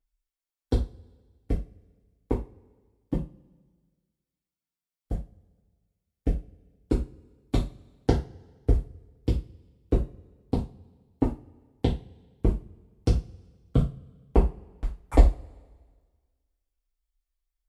Pasos completamente limpios, sin ruidos de fondo ni cosas extrañas.
Clean sound of footsteps with shoes, no background noises.
Recorded with my Zoom H4n